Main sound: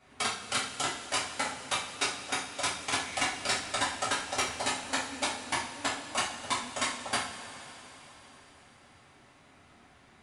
doorbell